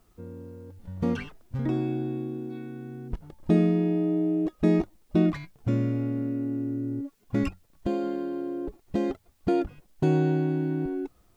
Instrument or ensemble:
acoustic guitar